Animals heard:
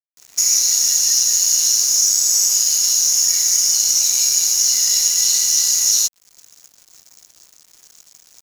Black-faced Antthrush, Hauxwell's Thrush, Rufous-fronted Antthrush